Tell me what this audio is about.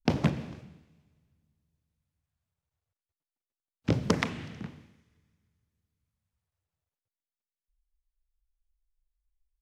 Body falls
An actor collapsing on a stage floor. Mostly thud, not much clothing noise.